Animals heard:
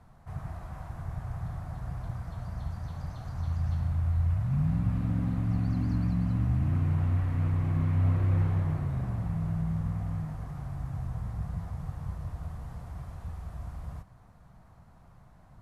Ovenbird, Yellow Warbler